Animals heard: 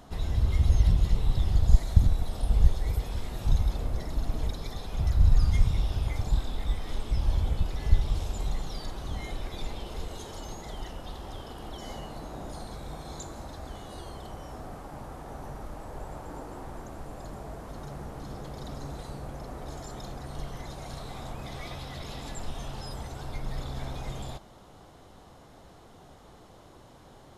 Downy Woodpecker, unidentified bird